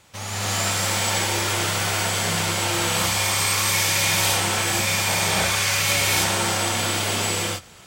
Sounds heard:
vacuum cleaner